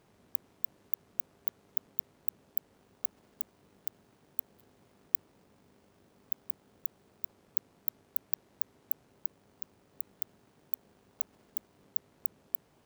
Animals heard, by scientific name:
Cyrtaspis scutata